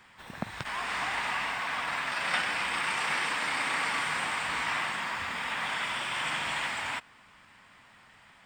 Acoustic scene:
street